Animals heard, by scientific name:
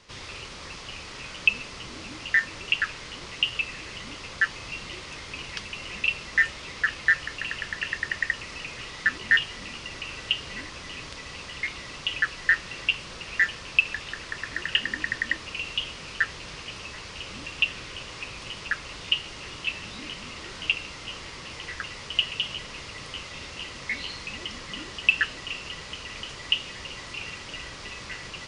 Boana bischoffi, Dendropsophus minutus, Leptodactylus latrans, Sphaenorhynchus surdus